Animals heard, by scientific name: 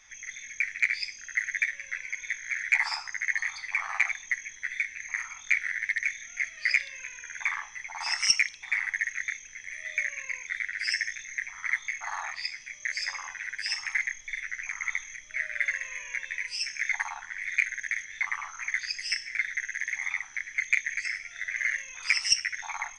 Dendropsophus minutus, Phyllomedusa sauvagii, Physalaemus albonotatus, Pithecopus azureus